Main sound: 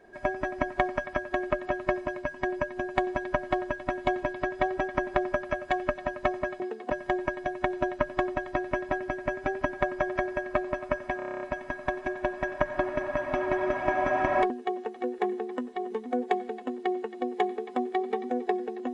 guitar